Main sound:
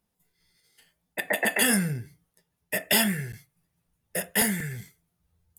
throat clearing